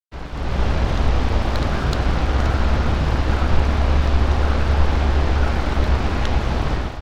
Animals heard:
American Crow